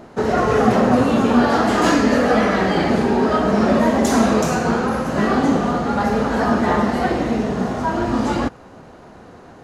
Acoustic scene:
crowded indoor